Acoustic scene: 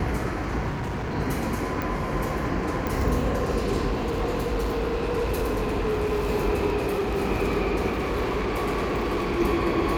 subway station